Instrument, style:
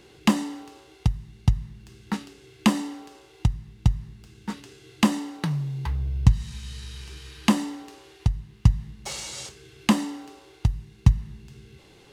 drum kit, rock